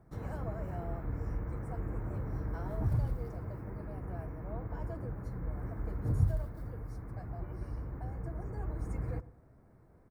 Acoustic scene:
car